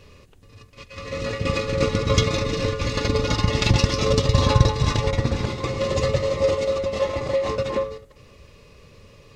Dragging different kinds of stones, concrete blocks, on a concrete ground, looking for the sound of an opening grave, for a creepy show. Recorded with a zoom H2.
ambience, creepy, soundeffect, stone